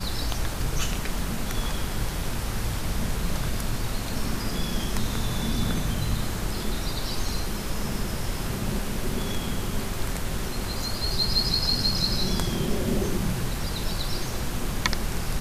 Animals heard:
Blue Jay, Magnolia Warbler, Red Squirrel, Winter Wren, Yellow-rumped Warbler